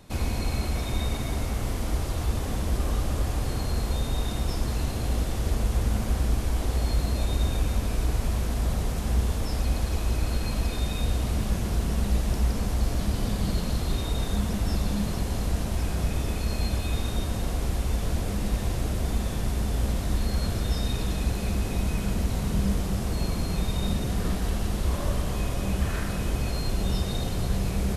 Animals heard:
Black-capped Chickadee, Red-bellied Woodpecker